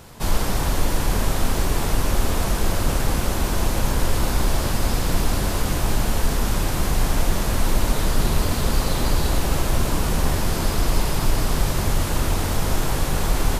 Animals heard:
Dark-eyed Junco, Ovenbird